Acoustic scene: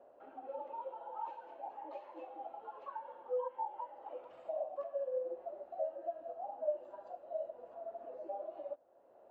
cafe